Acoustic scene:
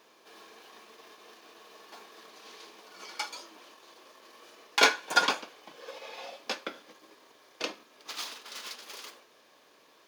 kitchen